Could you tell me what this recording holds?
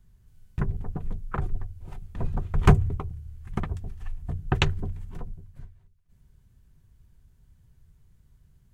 Plastic Sheet Fluttering
Noise of big plastic, made with a bassdrum skin. Recorded in stereo with RODE NT4 + ZOOM H4.
flaunt, flaunting, flutter, plate, rumbling, sheet, wapperen, wave, waving